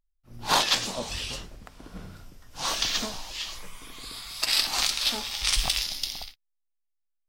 two short cough's, then the sound of phlegm being vacumed from tracheostomy (breathing hole). recorded in a hospital room in Israel using an AT 835B shotgun and tascam dr60.
tracheostomy, phlegm, Tracheotomy